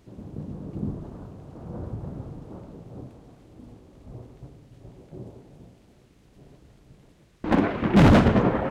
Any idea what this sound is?
Three different close-by lightning strikes with background rain. Recorded with Rode NT4 and RME fireface pre-amp and converter. There is a slight distortion but I think it adds to the dramatic effect. The sound pressure of the close-by strikes took me by surprise. Recorded July 5, Utrecht, Netherlands.